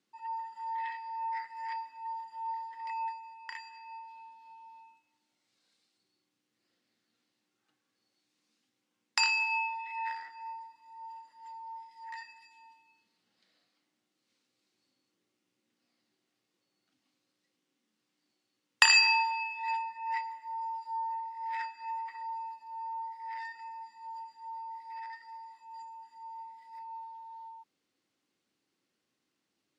Sound of a tibetan singing bowl for meditation